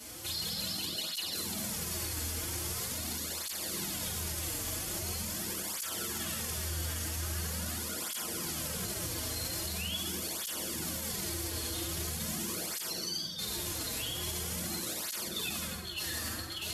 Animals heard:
Erckel's Francolin, Eurasian Skylark, Hawaii Amakihi, House Finch